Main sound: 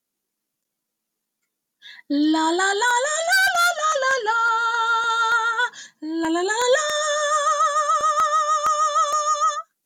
sigh